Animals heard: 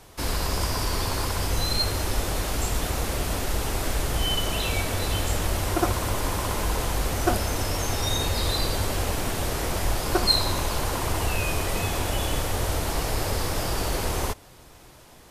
Hermit Thrush, Hermit Warbler, Orange-crowned Warbler